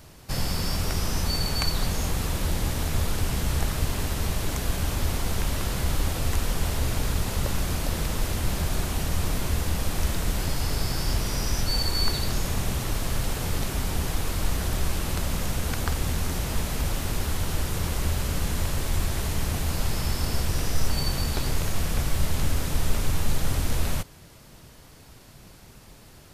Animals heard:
Black-throated Green Warbler